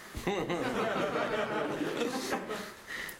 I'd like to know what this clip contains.
people laughing during a course. There is one man, which is quite loud in this recording. Recorded with Zoom h1.
people, auditorium, session, laugh, audience, crowd, concert